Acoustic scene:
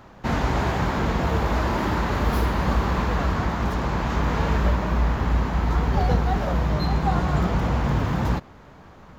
street